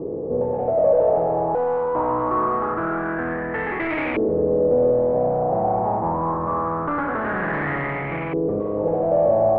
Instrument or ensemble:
solo piano